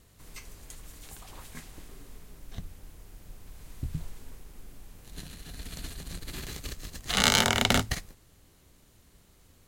scissors cutting paper
cutting, paper, scissors